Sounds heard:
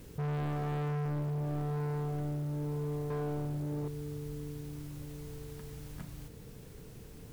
strum, guitar, plucked string instrument, musical instrument, music